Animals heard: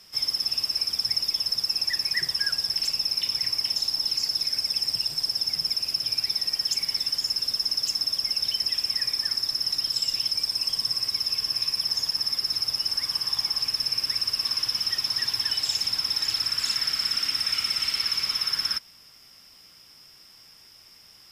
Red-chested Cuckoo